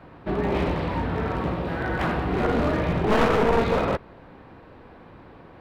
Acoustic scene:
cafe